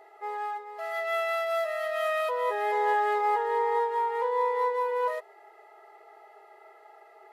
dark drill flute melody 140bpm
Uk drill loop ,140bpm
Nothing really...still tryna find it
Ukdrill, dark, drill, flute, orchestral, windimstrment